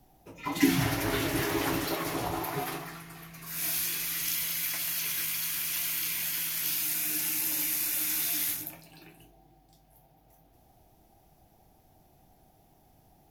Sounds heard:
running water, toilet flushing